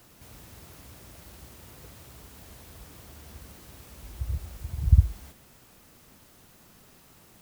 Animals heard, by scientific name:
Ephippiger diurnus